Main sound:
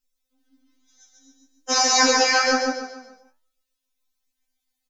cough